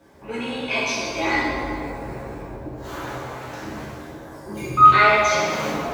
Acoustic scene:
elevator